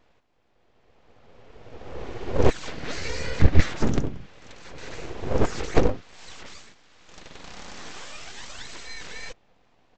Eerie sounding ghost scratching noise
Scratch, Creaking, Squeak, Reverse, Eerie